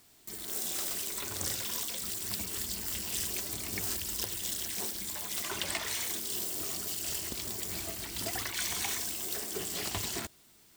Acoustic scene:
kitchen